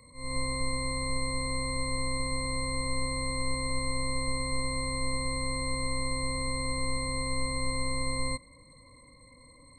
Sine Waves - Only C Notes
This sound consists of sine waves only playing the musical note C, each for a total of 10 seconds.
You can still use this sound!
MIDI, sine-wave, notes, Mellyloon, tone, C